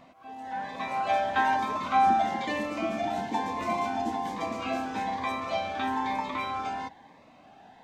Harp player from Peru playing a popular tune before starting the parade at the Berlin Carnival of Cultures May 2010(Karneval der Kulturen). Zoom H2